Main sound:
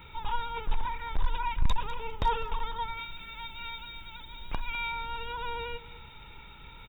mosquito